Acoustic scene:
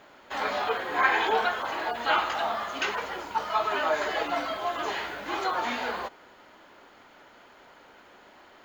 crowded indoor